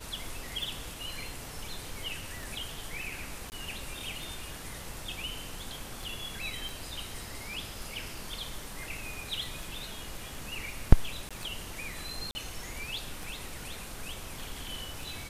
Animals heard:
Black-headed Grosbeak, Hermit Thrush